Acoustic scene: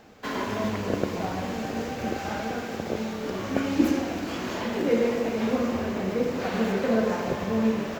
crowded indoor